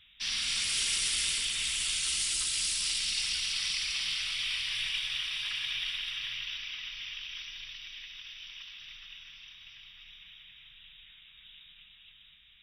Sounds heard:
frying (food), domestic sounds and home sounds